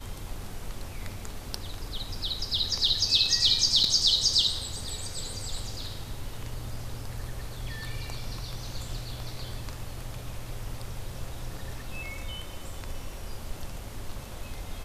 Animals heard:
Black-and-white Warbler, Black-throated Blue Warbler, Black-throated Green Warbler, Ovenbird, Wood Thrush